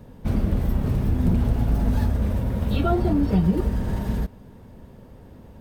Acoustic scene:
bus